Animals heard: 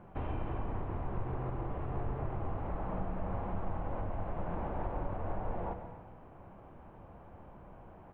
Blackburnian Warbler, Red-eyed Vireo